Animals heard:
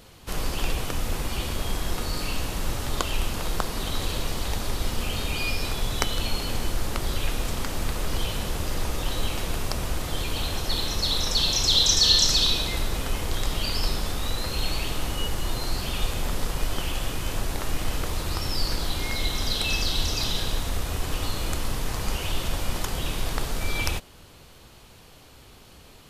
Eastern Wood pewee, Hermit Thrush, Ovenbird, Red-eyed Vireo